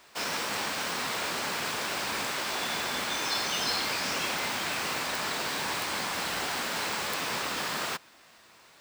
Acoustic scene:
park